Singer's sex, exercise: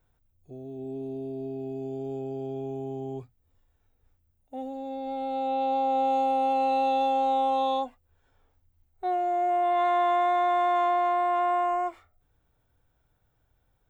male, long tones